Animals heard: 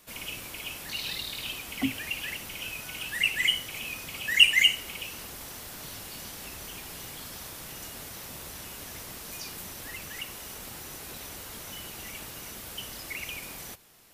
White-browed Robin-Chat, Yellow-breasted Apalis